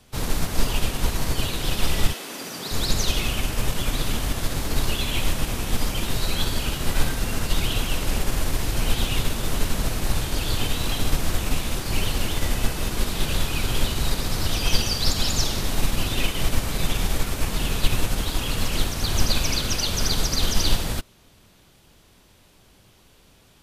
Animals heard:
Chestnut-sided Warbler, Eastern Wood pewee, Ovenbird, Red-eyed Vireo, Wood Thrush